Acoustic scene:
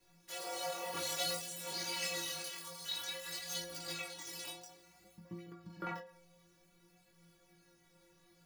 kitchen